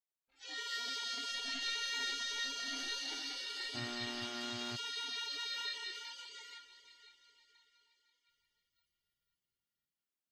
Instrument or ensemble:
violin